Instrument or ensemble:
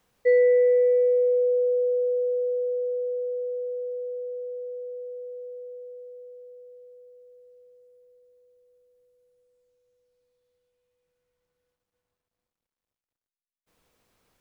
vibraphone